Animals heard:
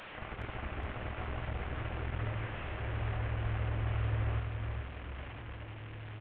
Red-winged Blackbird